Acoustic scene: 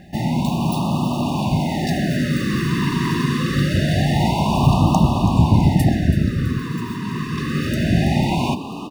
subway station